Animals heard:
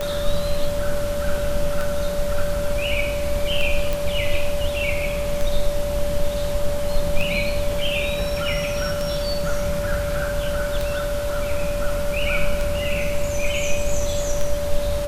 American Crow, American Robin, Black-and-white Warbler, Black-throated Green Warbler, Eastern Wood pewee, Scarlet Tanager